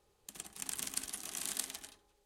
Typing on keyboard
random, taps, thumps, hits, scrapes, brush, objects, variable